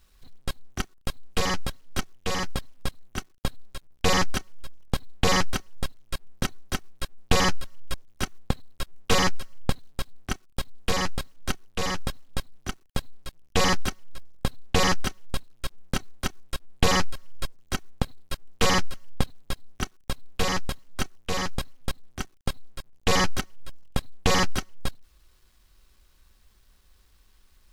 The sound chip of the HR 16 has a LOT of pins. A ribbon cable out to a connection box allows an enormous number of amazing possibilities. These sounds are all coming directly out of the Alesis, with no processing. I made 20 of these using pattern 13, a pattern I'd programmed a long time ago. But I could have made 200.. there's so many permutations.